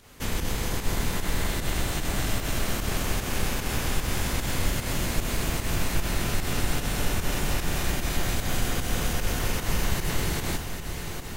Noise Garden 12
1.This sample is part of the "Noise Garden" sample pack. 2 minutes of pure ambient droning noisescape. Horror noise.
drone, effect, noise, reaktor, soundscape